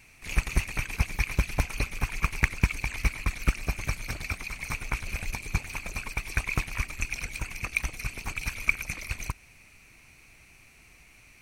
Shaking of glass water bottle. Recorded using mono microphone and ensemble. No post processing
00-M002-s14, glass